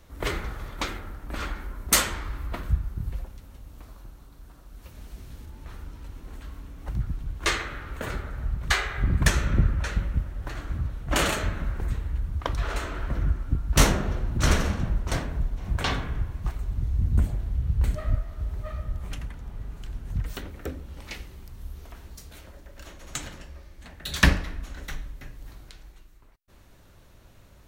Walk on metal floor, iron, tin - Pasos en metal, hierro, chapa
footsteps iron metal tin pasos hierro chapa
hierro, footsteps, metal, chapa, iron, tin, pasos